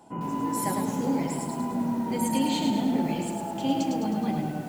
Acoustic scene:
subway